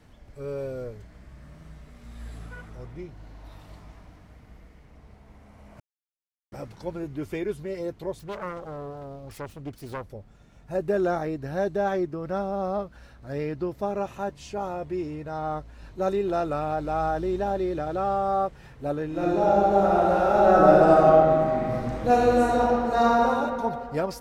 Fez-singing in the car
Local musician singing in his car while driving us back to the hotel.
Zoom H2
16 bit / 44.100 kHz (stereo)
Fez, Morocco - february 2010
Fez, field-recording, spokenwords, malevoice, Morocco, street, song, traffic, French, Moroccan